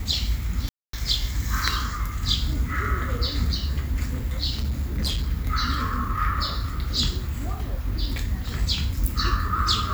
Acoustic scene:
park